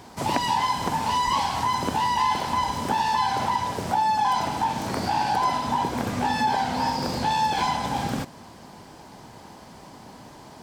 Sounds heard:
bird, wild animals, animal